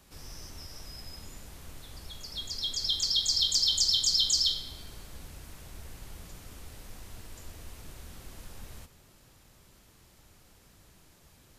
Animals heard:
Black-throated Green Warbler, Ovenbird